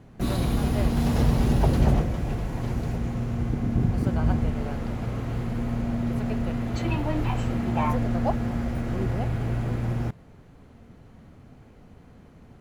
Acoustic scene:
subway